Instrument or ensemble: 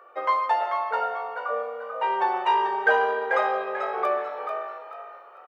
solo piano